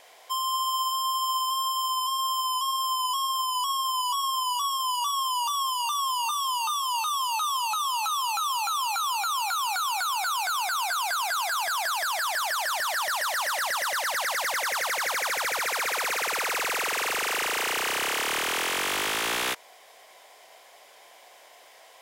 Simple Wobbles which get faster and higher, made with Massive in Fl Studio
BPM: 145
Wobble, Dubstep, Rise, Elevator, Upfilter, Up, Studio, Massive, Fl, Psytrance